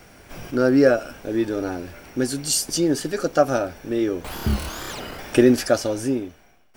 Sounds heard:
male speech and man speaking, speech, human voice